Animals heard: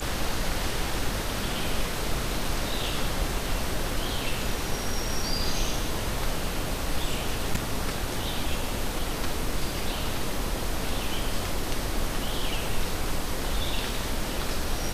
Black-throated Green Warbler, Red-eyed Vireo